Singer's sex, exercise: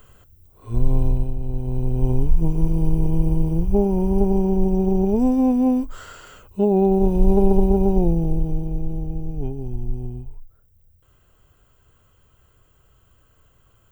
male, arpeggios